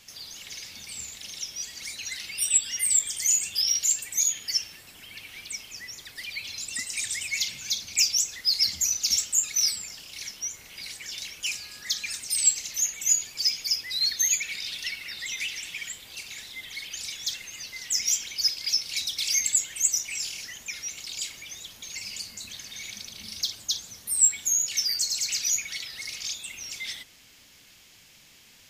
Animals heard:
Amethyst Sunbird